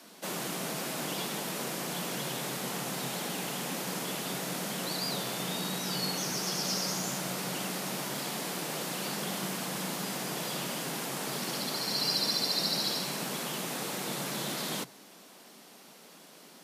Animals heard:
Black-throated Blue Warbler, Eastern Wood pewee, Ovenbird, Pine Warbler, Red-eyed Vireo